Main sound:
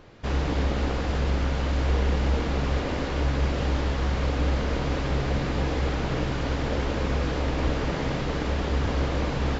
fan